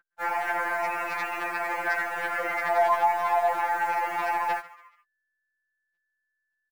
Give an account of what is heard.
Applause, huge, thunderous
An amalgamation of several other applause tracks to give the impression of a much bigger audience going crazy with cheering and some foot stamping.
Recorded on Marantz PMD661 with Rode NTG-2
applause, audience, enthusiastic, huge, people, thunderous